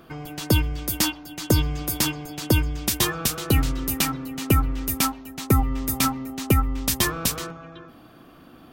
120bpm Loop
I created this sound with Fruity Loops and use it as alarm clock